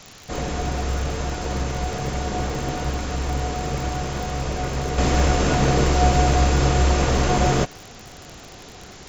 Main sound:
fan